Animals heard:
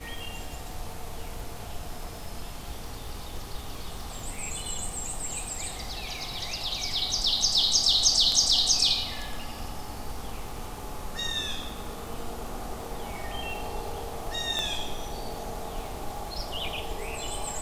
Black-and-white Warbler, Black-throated Green Warbler, Blue Jay, Ovenbird, Rose-breasted Grosbeak, Wood Thrush